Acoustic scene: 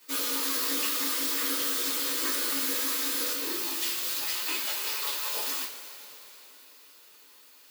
restroom